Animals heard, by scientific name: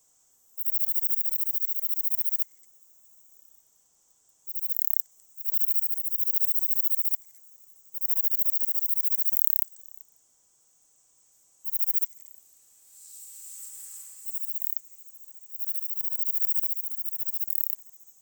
Platycleis affinis